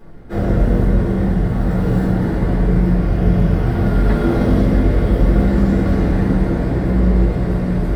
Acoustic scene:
street